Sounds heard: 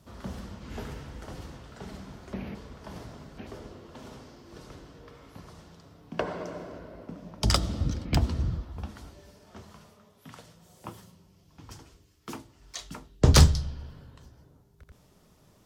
door open close, footsteps